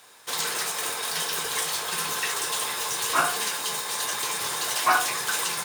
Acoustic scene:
restroom